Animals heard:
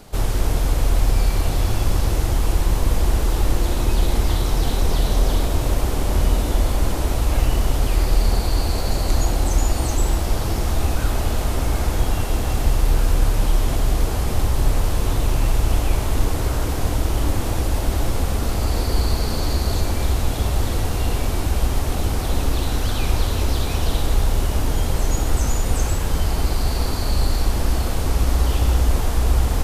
Blackburnian Warbler, Hermit Thrush, Ovenbird, Pine Warbler, Red-eyed Vireo